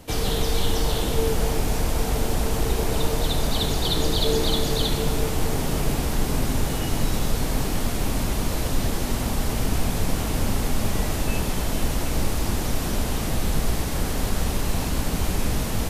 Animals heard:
Hermit Thrush, Ovenbird